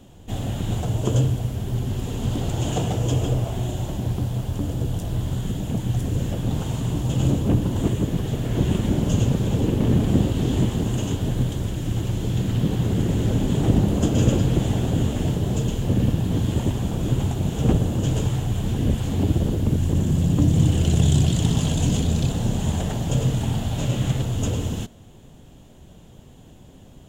GGB A0217 main cable at NE pylon
Contact mic recording of the Golden Gate Bridge in San Francisco, CA, USA from the main cable near the northeast pylon. Recorded October 18, 2009 using a Sony PCM-D50 recorder with Schertler DYN-E-SET wired mic.
metal, steel, Schertler, contact, microphone, Sony-PCM-D50, wikiGong, cable, contact-microphone, field-recording, Golden-Gate-Bridge, DYN-E-SET, contact-mic, bridge